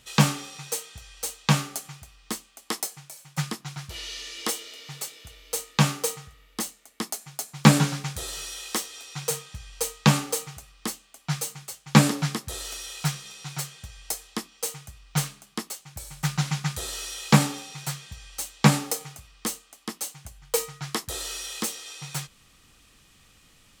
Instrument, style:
drum kit, funk